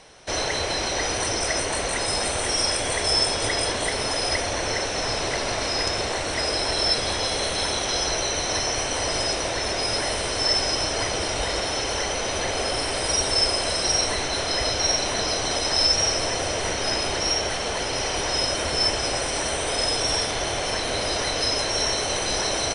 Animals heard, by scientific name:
Leptodactylus notoaktites